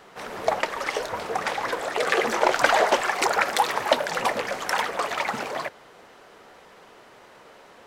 Lake Waves 2
A stereo field-recording of gentle waves on a lake shore. Recorded on the lee side of the lake on a dry stone wall which enters the lake. Reminiscent of being in a boat. Zoom H2 rear on-board mics.
field-recording, lake, lap, lapping, llyn-gwynant, shore, splash, stereo, tranquil, water, waves, xy